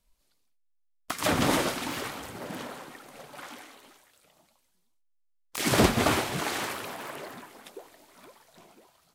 Foley Natural Water Jump Mono
Jump into water (x3)
Gears: Tascam DR-05
beach, body, field-recording, human, jump, jumping, pool, river, sea, splash, splashing, swim, swimming, swimming-pool, water